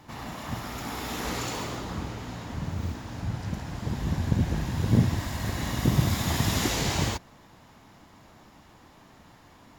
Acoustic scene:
street